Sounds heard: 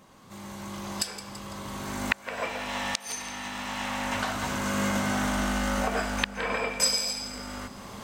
coffee machine, cutlery dishes